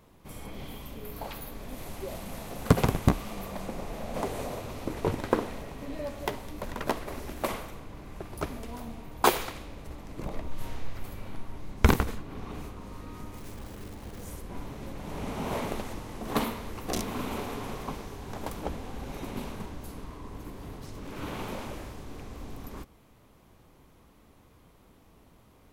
Security screening at Perth Airport
The final step before you make it into the duty free section. This is a recording of my hand luggage being screened at Perth Airport in December, 2019. The recording was done using a Tascam DR-05X.